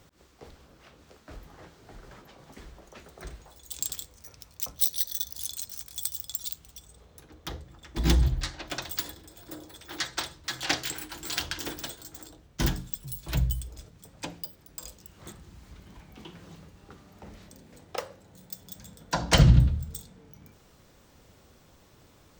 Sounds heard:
door open close, footsteps, keychain, light switch